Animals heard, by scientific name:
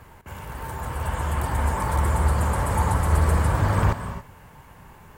Microcentrum rhombifolium